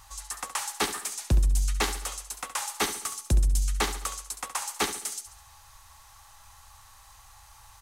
Created in Hydrogen and Korg Microsampler with samples from my personal and original library.Edit on Audacity.
beat, bpm, dance, drums, edm, fills, free, groove, hydrogen, kick, korg, library, loop, pack, pattern, sample